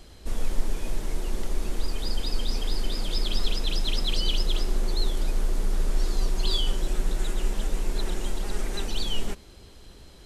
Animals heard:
Hawaii Amakihi, House Finch